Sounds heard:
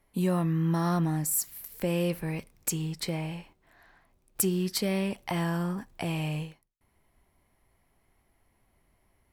female speech and woman speaking, speech, human voice